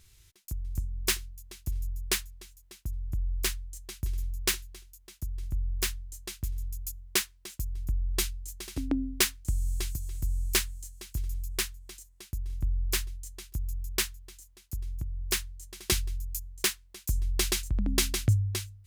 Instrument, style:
drum kit, latin